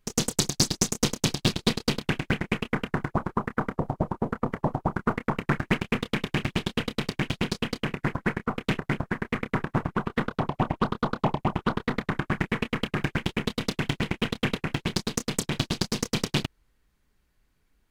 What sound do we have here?
wet slaps
Funny loop made with a korg triton.
squishy, synth